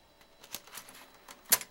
inserting floppy disc (alternative)
inserting a Floppy into the Floppydisc drive (alternative version). (direct to PC recording. No Tapemashine used)
disc, drive, floppy, floppydisc, floppydrive, inserting